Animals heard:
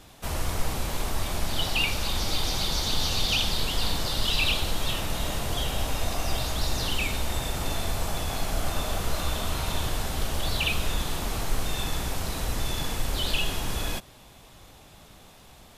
Blue Jay, Chestnut-sided Warbler, Ovenbird, Red-eyed Vireo